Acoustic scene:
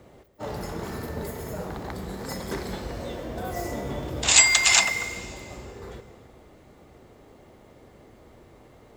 cafe